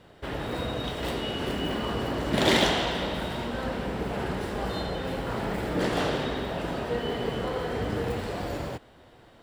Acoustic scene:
subway station